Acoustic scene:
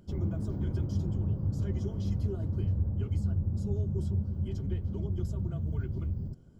car